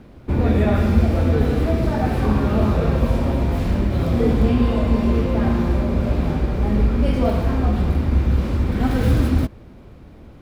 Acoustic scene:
cafe